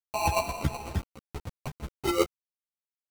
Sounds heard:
keyboard typing, phone ringing